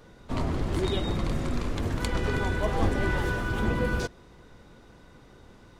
Sidewalk Cafe Paris
Mono recording of street ambiance in Paris. I was sitting in a sidewalk cafe at the corner of Boulevard de Denain and Rue La Fayette close to Gare du Nord on a sunny April afternoon. You can hear cars, passers-by, scooters, the waiter, someone putting coins on the table and so on. The recording was made with a Sennheiser ME 64 and a Fostex Fr-2.
cars, passers-by, street-noise, sidewalk-cafe, voices, paris